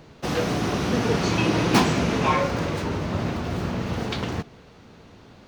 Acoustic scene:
subway station